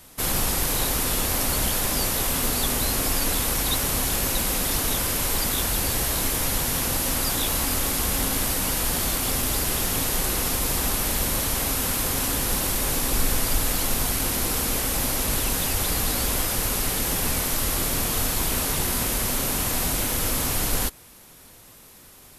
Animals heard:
Eurasian Skylark